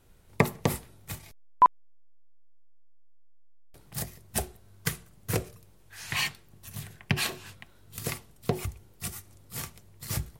Chopping onion
catering, empty, field-recording, kitchen, sink, stereo, water